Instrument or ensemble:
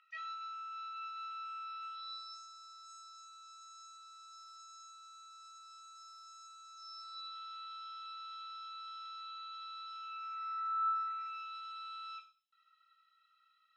baroque alto recorder